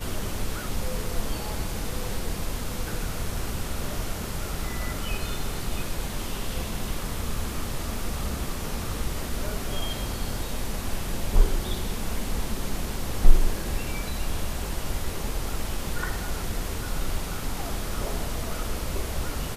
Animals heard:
American Crow, Hermit Thrush